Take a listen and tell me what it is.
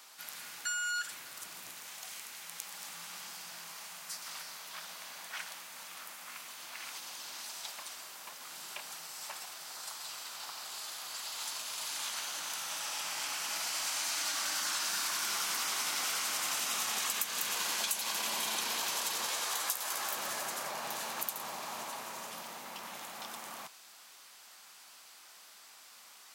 traffic village winter +truck backup beeps and pass by Quaqtaq, Nunavik
traffic, winter, village